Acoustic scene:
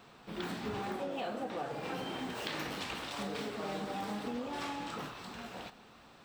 crowded indoor